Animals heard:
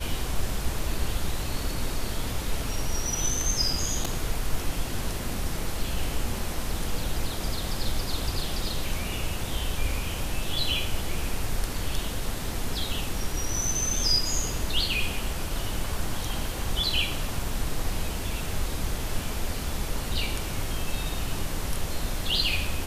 Black-throated Green Warbler, Eastern Wood pewee, Hermit Thrush, Ovenbird, Red-eyed Vireo, Scarlet Tanager